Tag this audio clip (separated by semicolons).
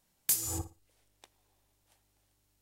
amen; breakbeat; breakcore; breaks; dragon; dungeons; idm; medieval; medievally; rough